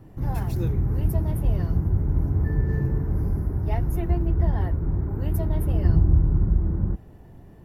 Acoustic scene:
car